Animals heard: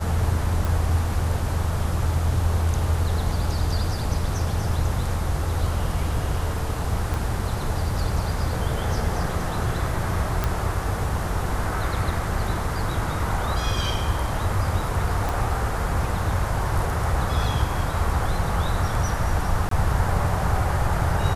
American Goldfinch, Blue Jay